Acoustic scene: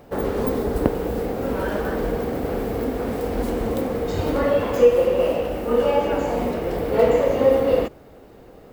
subway station